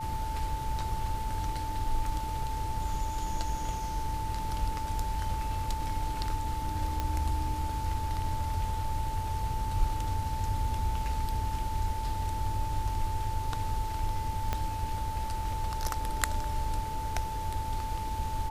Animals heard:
Black-capped Chickadee, Hermit Thrush